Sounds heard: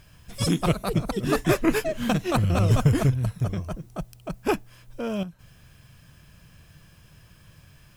laughter, human voice